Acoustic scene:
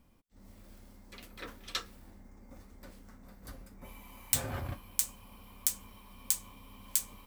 kitchen